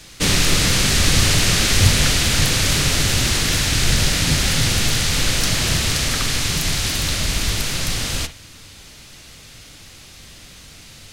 Suburb ambience, light rain, raindrops on concrete, heavy wind, thunders. Recording was made with 3DIO + Sound Devices Mix Pre 10 II.
ambience, lightning, nature, rain, raindrops, storm, suburb, thunder, trees, weather, wind